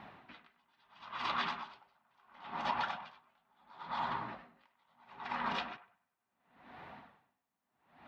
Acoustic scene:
restroom